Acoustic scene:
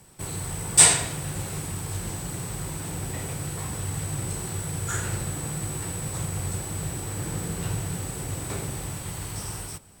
elevator